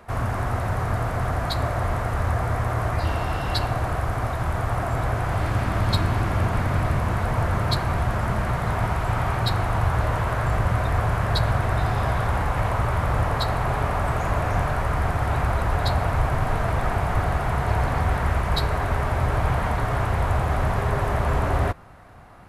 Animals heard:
Red-winged Blackbird